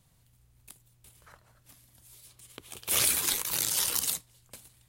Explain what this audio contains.
Ripping White Paper 01
Someone ripping white paper.
Paper, Rip, Ripping, White